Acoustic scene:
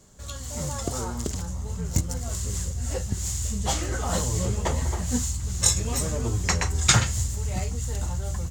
restaurant